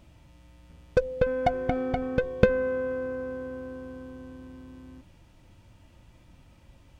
Experimental guitar
Guitar tapping it takes a while to begin
Guitar, experimental